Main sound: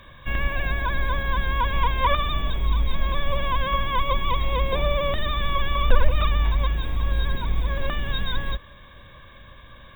mosquito